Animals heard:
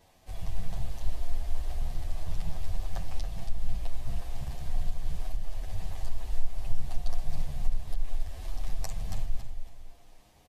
Hermit Thrush